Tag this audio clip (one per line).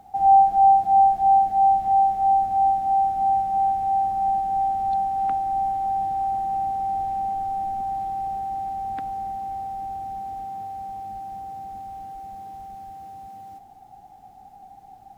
crystal-harp
hifi
sample